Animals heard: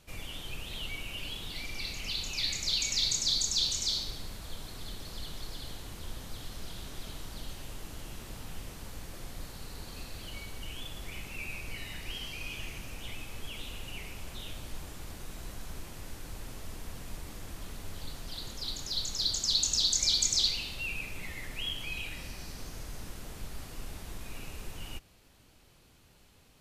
American Robin, Black-throated Blue Warbler, Ovenbird, Pine Warbler, Rose-breasted Grosbeak, Scarlet Tanager